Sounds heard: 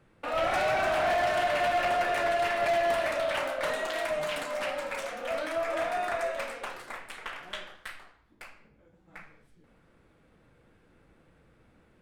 cheering, human group actions